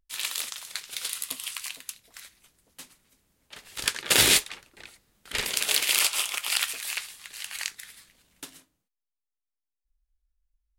002 - Rip Page From Notebook & Toss in Trash
Field-Recording, Rustle, Crinkle, Paper, Rip